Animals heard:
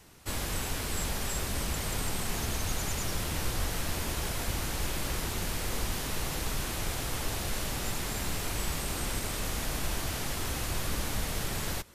Golden-crowned Kinglet